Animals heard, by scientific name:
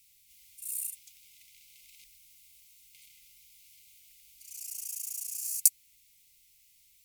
Acrometopa macropoda